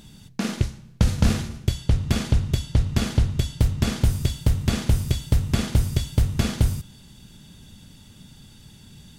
rock1 intro 140bpm
Simple 4 bars rock intro
drums, rock